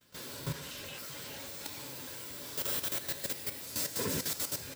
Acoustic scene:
restroom